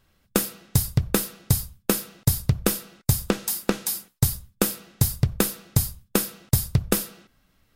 11-8 beat b ext
A drum pattern in 11/8 time. Decided to make an entire pack up.
08, 11-08, 11-8, 8, full, kit, pattern, real, sounds